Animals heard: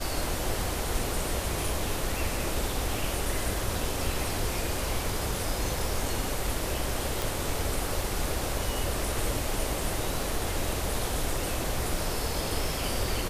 Black-headed Grosbeak, Hermit Warbler, Orange-crowned Warbler